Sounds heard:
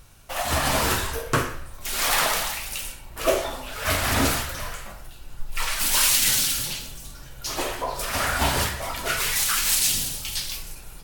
bathtub (filling or washing), domestic sounds and home sounds